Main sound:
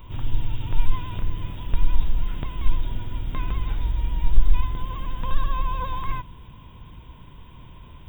mosquito